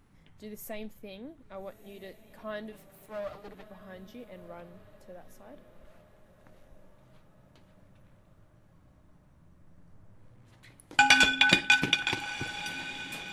Baseball bat dropping on cement then running
baseball, fall, cement, bat, pole